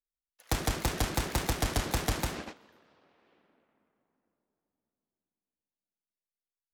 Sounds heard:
gunshot and gunfire, explosion